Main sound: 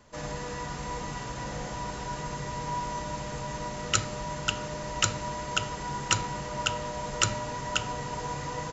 valve